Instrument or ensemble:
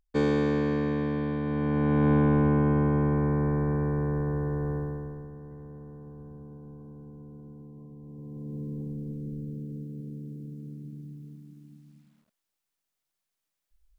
harpsichord